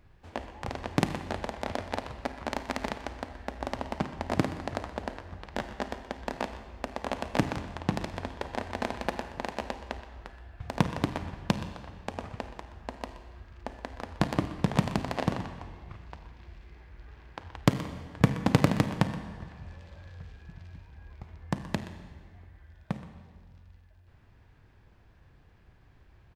Bonfire Night Fireworks at Abbey Park, Leicester 05.11.11
Recording of the fantastic fireworks display put on by Leicester City Council on bonfire night.
soundscape, filed-recording, soundmap, leicester, fireworks